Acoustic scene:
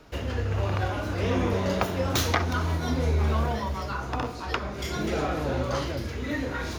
restaurant